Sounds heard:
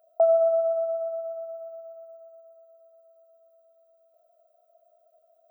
piano, keyboard (musical), musical instrument, music